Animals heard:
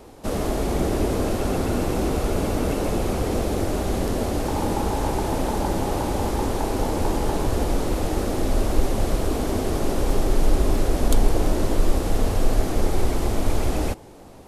Northern Flicker, Yellow-bellied Sapsucker